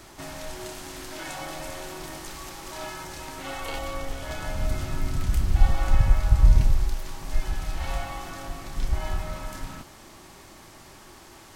rain and bells4
rain and bells
bells, rain